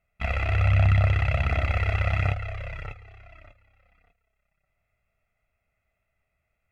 THE REAL VIRUS 03 - HYPER ANALOG SAW WITH CHORUS AND COMB FILTERING - C1
Two hyper saw oscillators with some high pass & low pass filtering, heavy analog settings, some delay, chorus and comb filtering. The result is a very useful lead sound. All done on my Virus TI. Sequencing done within Cubase 5, audio editing within Wavelab 6.
lead, multisample, saw